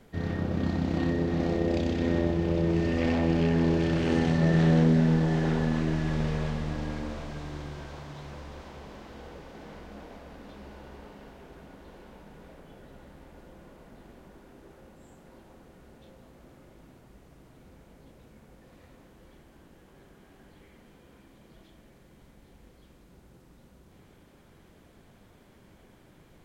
A helicopter passes above my house around five o'clock p.m. on the sixteenth of June 2007 in Amsterdam. Recorded with an Edirol cs-15 mic plugged into an Edirool R09,
street, noise, engine, field-recording, helicopter